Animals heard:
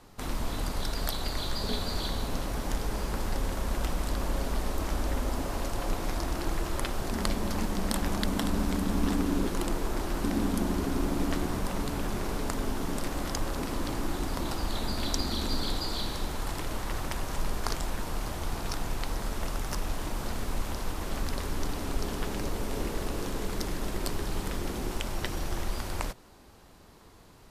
Black-throated Green Warbler, Ovenbird